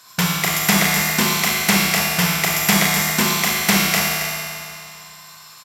just a short drum/percussion loop :)
dubstep, percussion, drums, congas, loop, 120bpm, drum, synthesizer